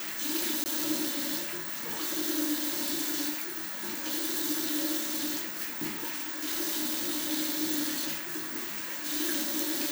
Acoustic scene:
restroom